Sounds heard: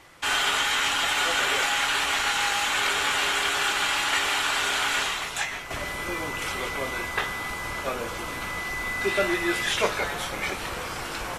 conversation, speech, human voice